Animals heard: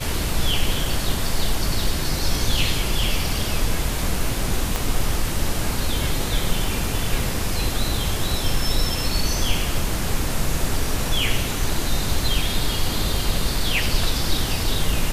Black-throated Blue Warbler, Black-throated Green Warbler, Ovenbird, Veery